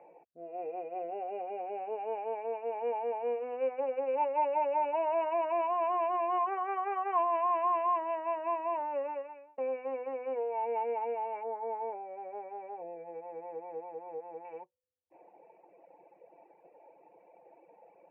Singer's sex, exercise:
male, scales